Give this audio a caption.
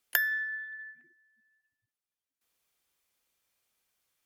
clean la 1
eliasheunincks musicbox-samplepack, i just cleaned it. sounds less organic now.
note, musicbox, sample, toy, metal, clean